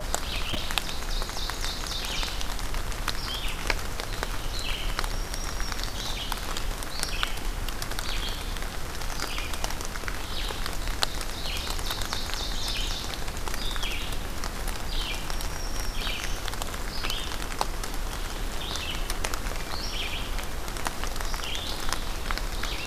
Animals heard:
Black-throated Green Warbler, Ovenbird, Red-eyed Vireo